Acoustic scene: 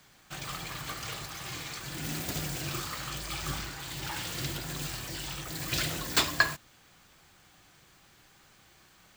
kitchen